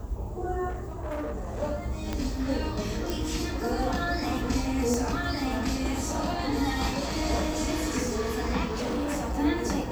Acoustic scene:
crowded indoor